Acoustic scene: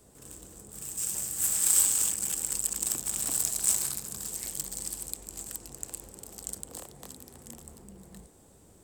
elevator